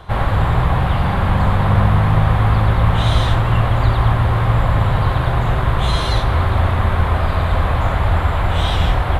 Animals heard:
American Goldfinch, Gray Catbird